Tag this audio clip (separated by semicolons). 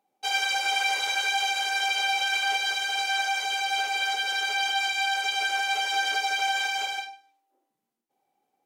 single-note; multisample; strings; fsharp5